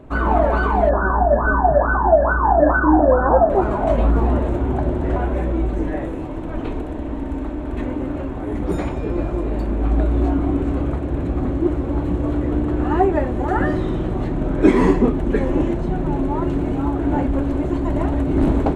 London Inside Red Bus
London, inside a red bus. Voices, bell sounds, engine sound, rattling, traffic noise.